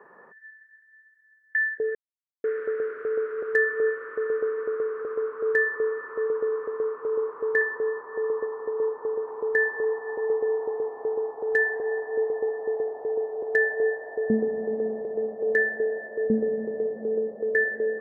Wind + Light Drops. 120 bpm. Made in LMMS, 11/21/17. Sounds like a submarine found on radar.